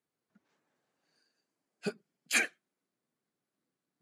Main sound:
sneeze